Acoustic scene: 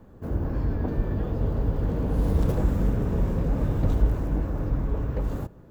car